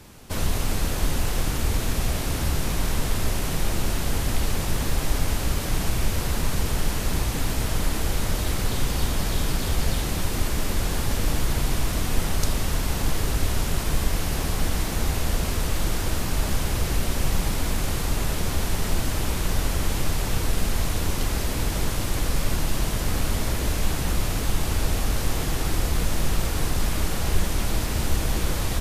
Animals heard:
Ovenbird